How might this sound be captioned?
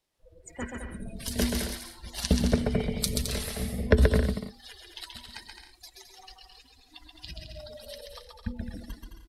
sonicsnaps fantine,lylou,louise,mallet
france, sonicsnaps